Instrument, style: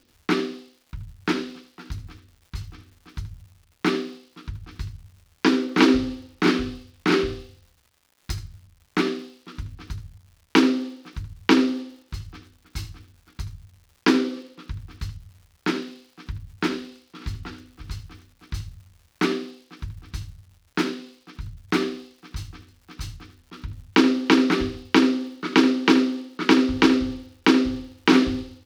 drum kit, hiphop